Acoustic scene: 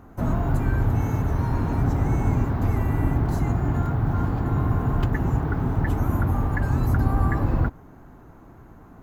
car